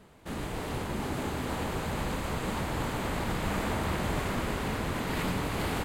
porto 19-05-14 quiet to moderate waves on rock beach
Quiet day, close recording of the breaking waves on the rocks
breaking, waves